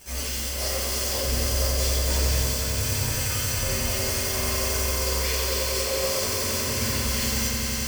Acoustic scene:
restroom